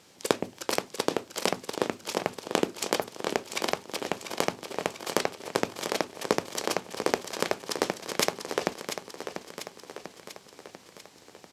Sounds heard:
run